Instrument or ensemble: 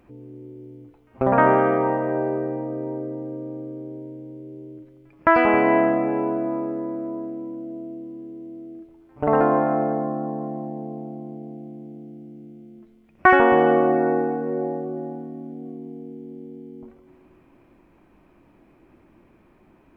electric guitar